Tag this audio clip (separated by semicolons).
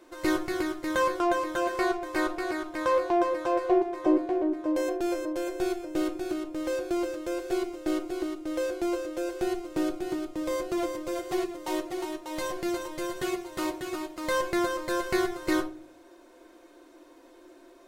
synth; acid